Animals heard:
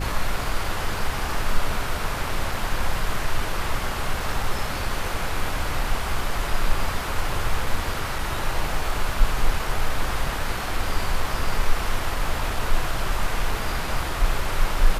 Black-throated Blue Warbler, Black-throated Green Warbler